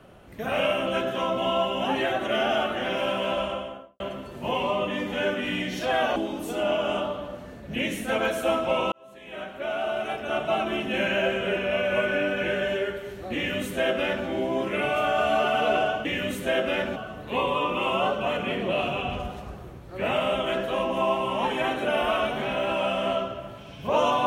DALMATION MEN SINGING
Men from the region of Dalmatia in Croatia, singing Dalmatian folk songs.
OWI, FIELD